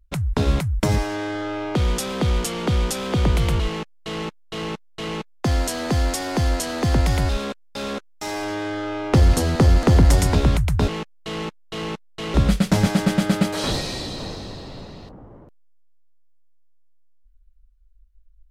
"4 JaTuRuS"
indie rock band in cartoons 3D animation #Blender3D
modeling and video editor from Blender.
music sound from LMMS.
Blender, indies, LMMS